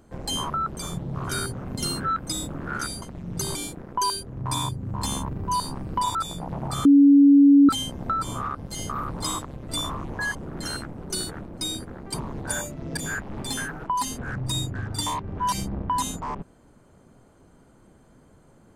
Dial Error
noise, VST, glitch